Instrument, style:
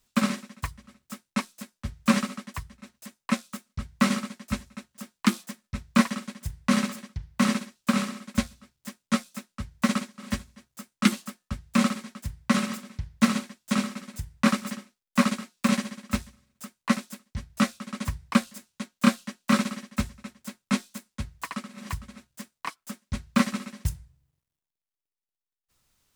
drum kit, neworleans